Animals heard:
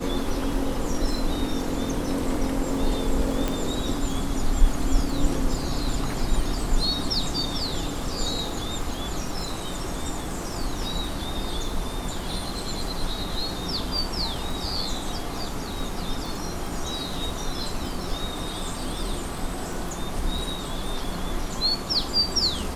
Golden-faced Tyrannulet, Rufous-collared Sparrow